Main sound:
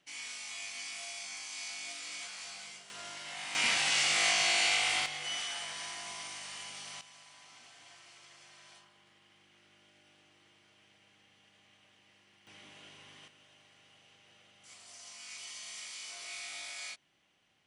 power saw